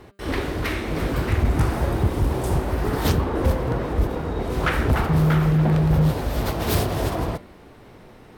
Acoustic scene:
subway station